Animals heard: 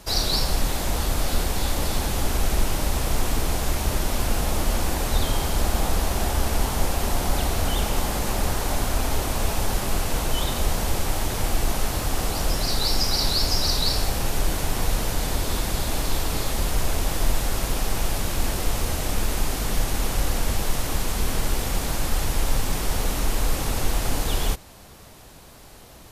Blue-headed Vireo, Common Yellowthroat, Ovenbird